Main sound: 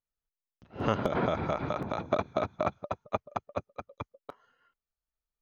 laughter